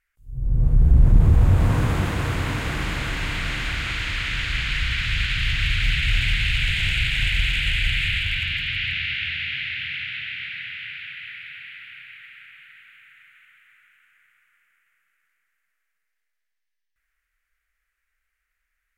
SCI-FI ROCKET LAUNCH 01
An electronic simulation of a rocket or spaceship launch.
noise, launch, spaceship, rocket, sci-fi